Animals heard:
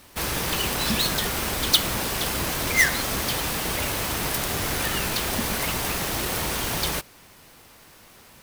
African Black-headed Oriole